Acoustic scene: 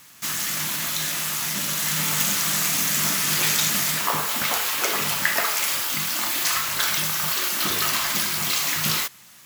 restroom